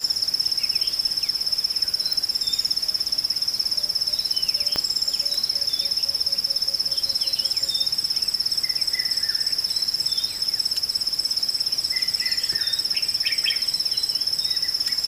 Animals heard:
Common Bulbul, Red-backed Scrub-Robin